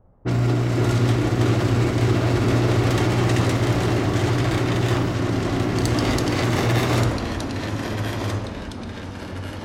Opening my automatic garage door from the inside of garage, minus the sound of clicking the "open" button on remote.